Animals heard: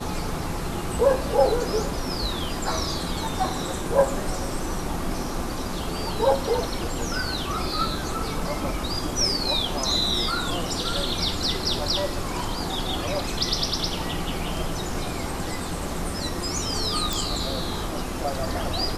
House Wren, Rufous-collared Sparrow